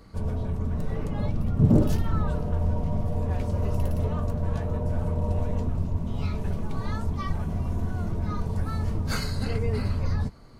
crowded train
A few minutes of a trainjourney on a fasttrain in Germany using the inside microphones of a Sony PCM-D50. Plenty of talk.